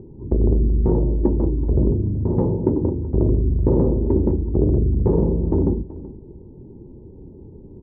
beat variations, three drums, own designs
prototypes, drum, experimental, music